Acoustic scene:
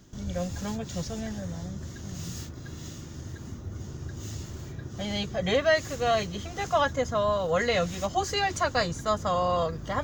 car